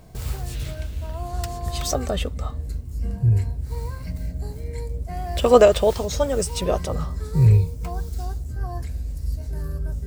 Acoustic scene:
car